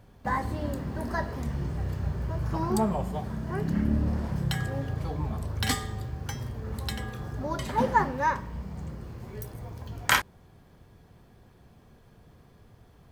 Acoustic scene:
restaurant